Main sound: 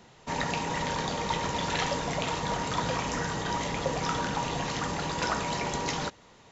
pump